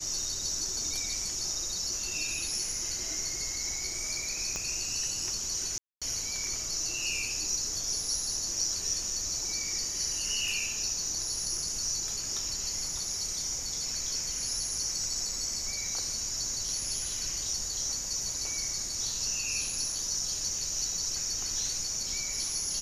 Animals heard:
Black-faced Antthrush, Black-spotted Bare-eye, Buff-breasted Wren, Horned Screamer, Spot-winged Antshrike, Striped Woodcreeper, unidentified bird